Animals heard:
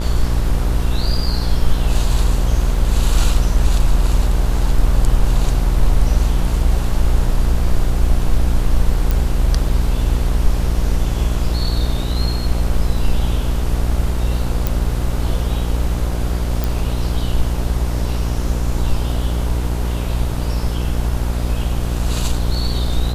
Eastern Wood pewee, Northern Parula, Red-eyed Vireo